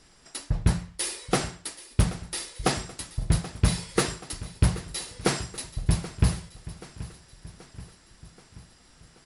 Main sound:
drums